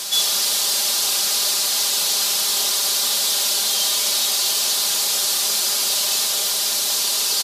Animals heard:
Hermit Thrush, Ovenbird